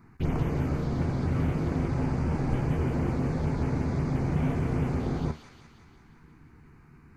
This sound is created by the servers used by journalism students.
laboratorys, UPFCS12, campus-upf